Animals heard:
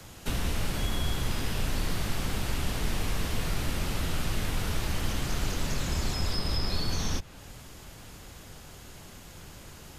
Black-throated Green Warbler, Blackburnian Warbler, Hermit Thrush, Ovenbird